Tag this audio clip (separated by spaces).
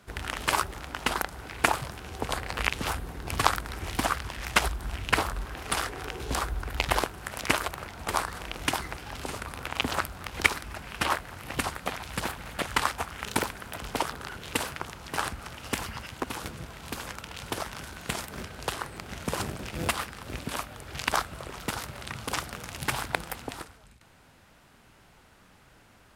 gravel stones walking dirt dust steps walk footsteps